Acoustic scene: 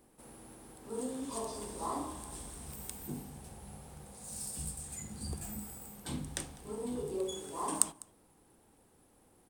elevator